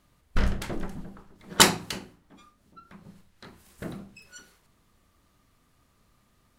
Church Door (Exterior) Throwleigh
Heavy old wooden church door, metal latch. Recorded with Zoom H1.
open, heavy, shut, old, Door